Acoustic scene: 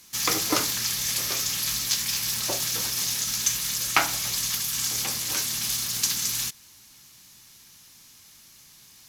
kitchen